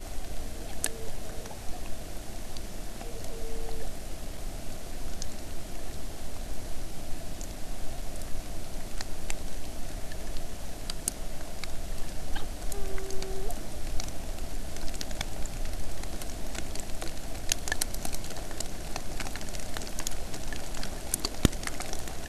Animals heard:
Hawaiian Petrel